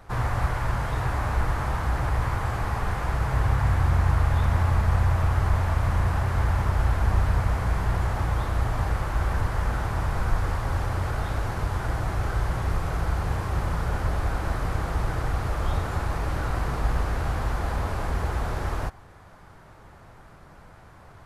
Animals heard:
Eastern Towhee